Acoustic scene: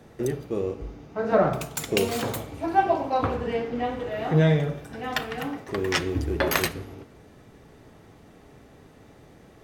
restaurant